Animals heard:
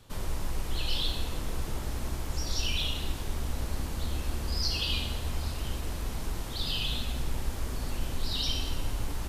Red-eyed Vireo